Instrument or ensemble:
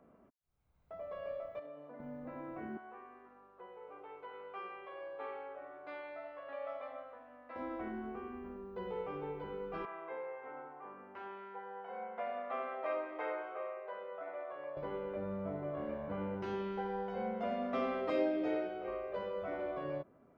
solo piano